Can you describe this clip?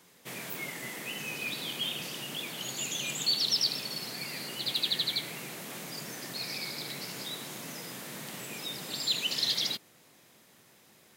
Dawn chorus in Gloucestershire, recorded May 2016. Open countryside, but near a hedge